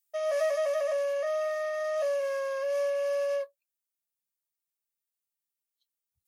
Poorly Played Flute
Poortly played melodies on a wooden flute I snagged from a vendor at a Mayan temple.
lo-fi, poorly-played, wooden-flute